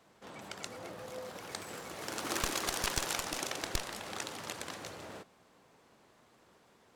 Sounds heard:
bird, wild animals, animal